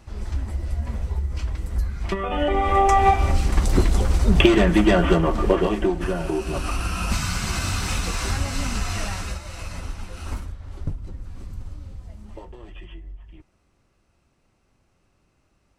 the first Underground (Capital of Hungary) 2
This record sounds are the first underground of Europe. (Hungary, Budapest)